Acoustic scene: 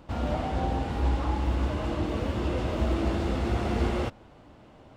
subway station